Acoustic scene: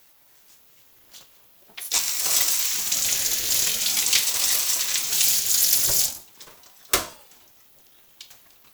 kitchen